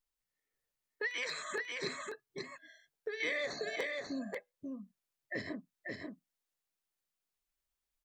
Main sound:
cough